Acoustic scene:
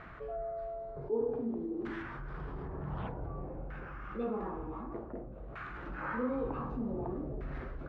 elevator